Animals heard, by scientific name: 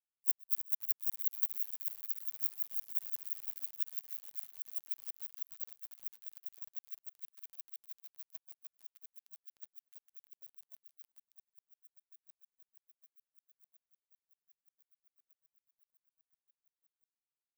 Zeuneriana abbreviata